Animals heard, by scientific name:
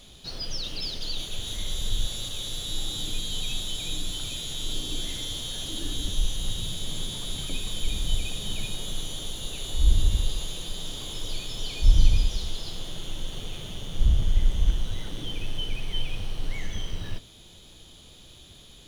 Neocicada hieroglyphica